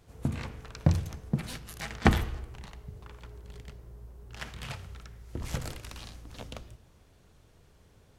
pasos en el escenario de un teatro. footsetps in the scenario of a theatre